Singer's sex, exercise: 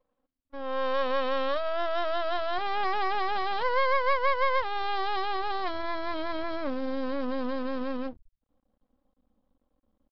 female, arpeggios